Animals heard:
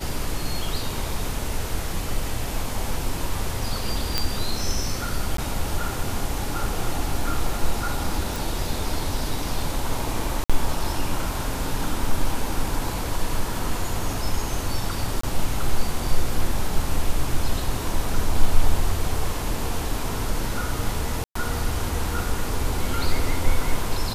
American Crow, Black-capped Chickadee, Black-throated Green Warbler, Brown Creeper, Ovenbird, Red-eyed Vireo, White-breasted Nuthatch